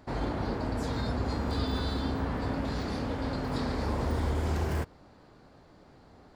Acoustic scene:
street